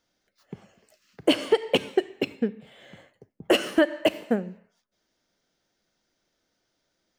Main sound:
cough